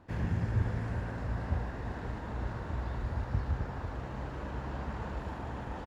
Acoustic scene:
street